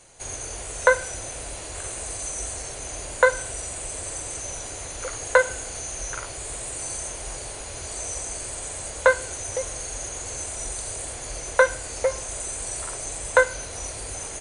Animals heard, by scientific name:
Boana faber